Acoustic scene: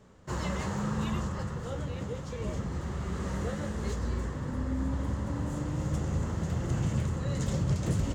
bus